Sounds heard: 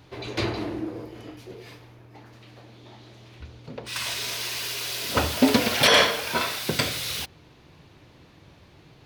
cutlery dishes, running water